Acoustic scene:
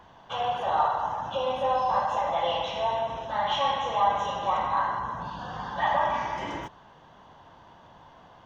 subway station